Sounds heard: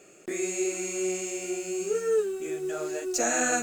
human voice